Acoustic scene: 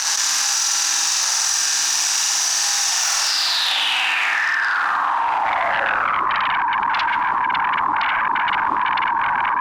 restroom